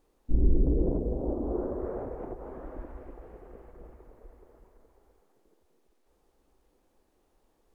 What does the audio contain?
distant explosion
an explosion sound, made using NI massive with additional processing
impact, foley, sub, bass, explosion